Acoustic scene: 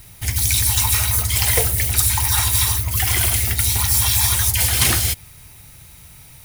kitchen